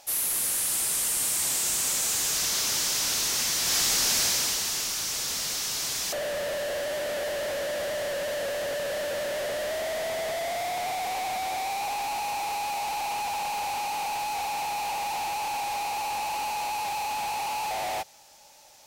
scary, creepy, unsettling synth noises. They may be very effective if matched with a rapid succession of disturbing images.